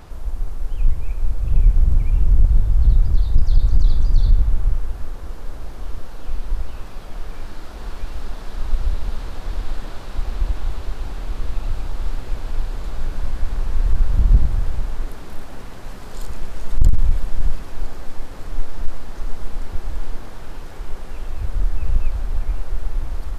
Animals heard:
American Robin, Ovenbird